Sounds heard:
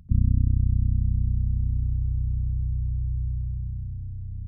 bass guitar, guitar, plucked string instrument, musical instrument, music